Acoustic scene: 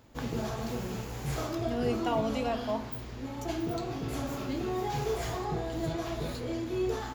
cafe